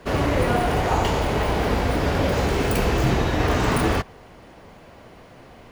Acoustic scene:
subway station